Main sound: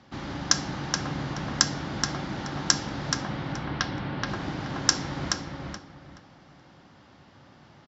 valve